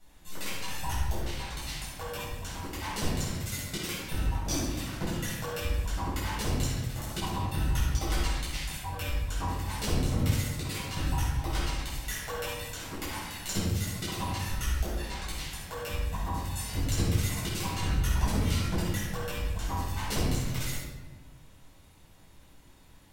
An old sample created with a tool I developed with Max/MSP called "Smooth Otter"
digital, grains, granular, noisy